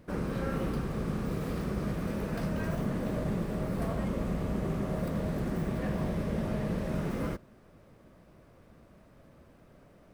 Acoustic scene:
subway